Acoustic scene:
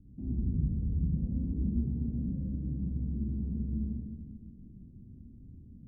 crowded indoor